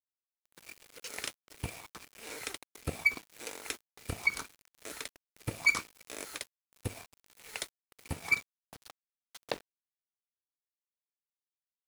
inflating-tires
On the recording you will hear small tire inflated by the pump.